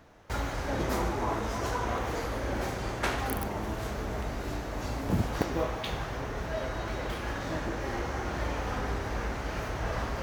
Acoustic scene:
subway station